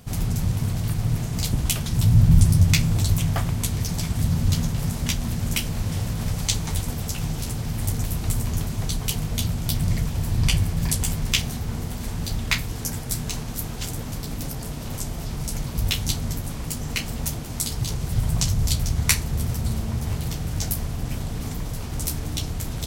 thunderstorm loop
Thunder from a storm centered about a mile from my location. Rolling thunder throughout, a cardinal is the songbird in first portion, steady rain, use as a meditation or environment loop is perfect. Recorded on a Zoom digital recorder.